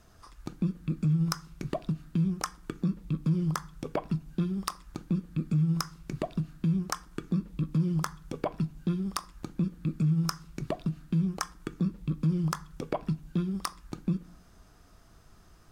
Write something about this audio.
some crappy beatboxing 107bpm